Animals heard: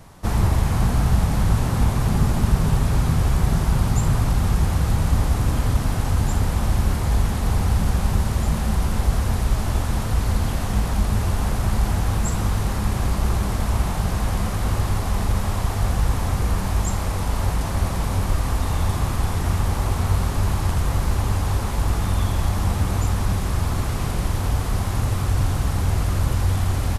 Black-capped Chickadee